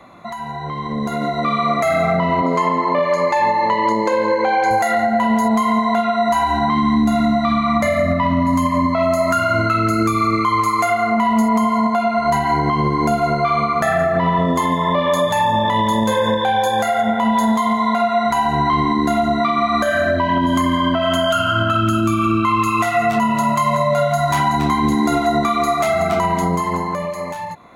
Hello and welcome!
Before creating my game, I've created music.
Unfortunately, it turned out that the created music does not match the atmosphere of the game I'm working on in any way.
If you think that the soundtracks might be useful to you, please use it!
I am 1 dev working on the game called Neither Day nor Night.
Check it out!
(And preferably a link to the Steam or Twitter if possible!)
Enjoy, and have a good day.
#NeitherDaynorNight #ndnn #gamedev #indiedev #indiegame #GameMakerStudio2 #adventure #platformer #action #puzzle #games #gaming